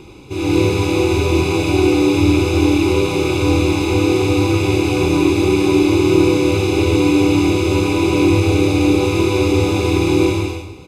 pad gas02
another deep pad in best GAS manner.
ambient, atmo, drone, dub, gas, pad